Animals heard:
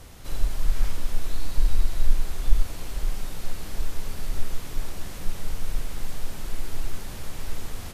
Winter Wren